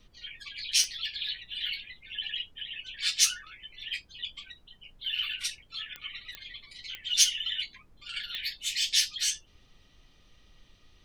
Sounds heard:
chirp and tweet, bird, wild animals, animal, bird vocalization and bird call and bird song